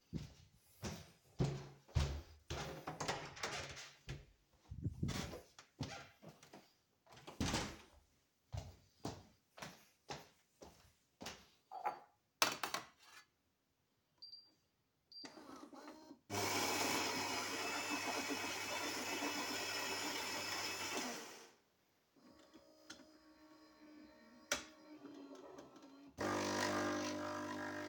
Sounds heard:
coffee machine, door open close, footsteps